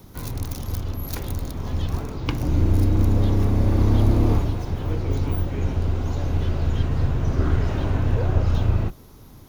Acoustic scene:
residential area